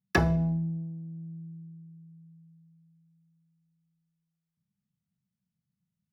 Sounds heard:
bowed string instrument, musical instrument, music